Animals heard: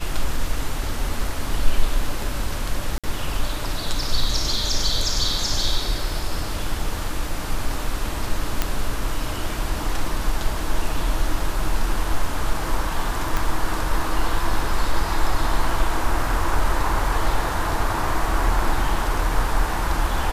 Ovenbird, Pine Warbler, Red-eyed Vireo